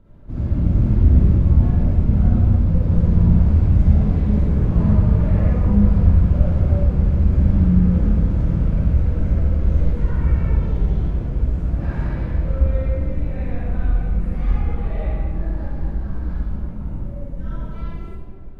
20130503 Little Green Train Sound File LS 50090
The recording presents the sound of a little steam locomotive with a single carriage departing and arriving, blowing the whistle with in the background dogs and voices of Sardinians in the train and on the station. Early May, late afternoon.
Recorded with Olympus LS5.